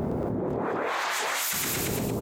Short sound effects made with Minikorg 700s + Kenton MIDI to CV converter.
Minikorg-700s, Korg, FX